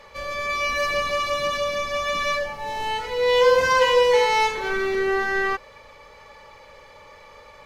wdzydze church
"Ave Maria", played on the violin by a young student in an old wooden church in Wdzydze (Poland, Kashubia).
Registered on the TASCAM DR-100 with internal UNI microphones.
acoustic, church, DR-100, field-recording, Kashubia, music, Poland, TASCAM, Wdzydze